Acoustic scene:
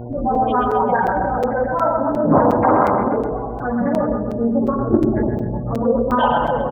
cafe